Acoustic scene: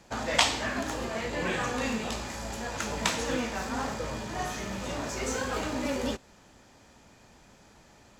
cafe